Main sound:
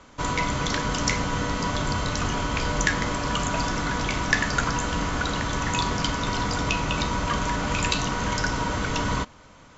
pump